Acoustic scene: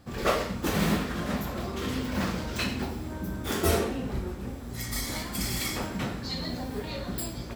cafe